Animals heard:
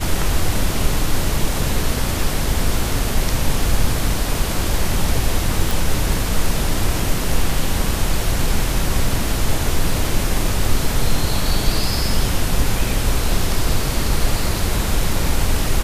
Black-throated Blue Warbler, Pine Warbler